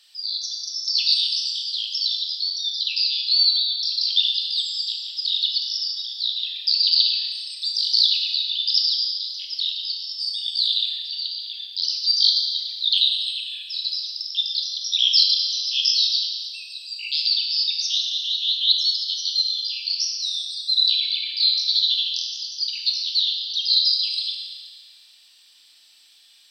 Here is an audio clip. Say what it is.
A dual mono field recording of a skylark singing on the wing. Rode NTG-2 > FEL battery pre-amp > Zoom H2 line in.
alauda-arvensis, bird, ehedydd, field-recording, mono, skylark, song